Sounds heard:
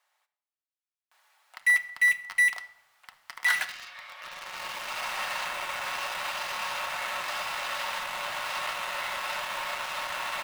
microwave oven, domestic sounds and home sounds